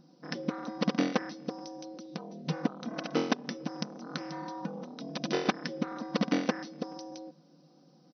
lo-fi idm 5 glitch
beat distrutti e riassemblati , degradazioni lo-fi - destroyed and reassembled beats, lo-fi degradations
hop, g2, clavia, idm